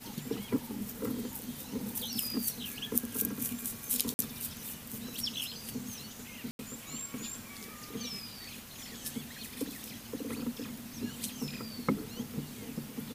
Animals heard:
Red-cheeked Cordonbleu, Rufous Chatterer